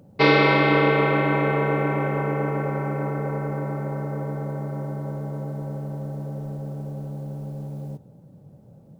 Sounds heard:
gong, percussion, musical instrument, music